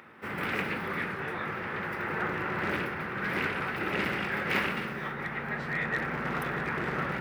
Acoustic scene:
bus